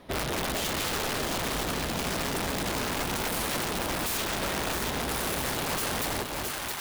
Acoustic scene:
subway station